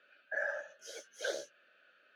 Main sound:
sniff